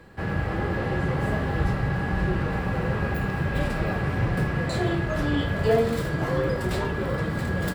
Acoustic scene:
subway